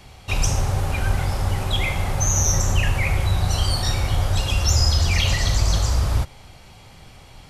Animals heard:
Gray Catbird, Ovenbird